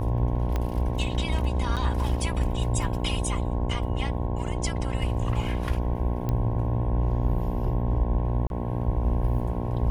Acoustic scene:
car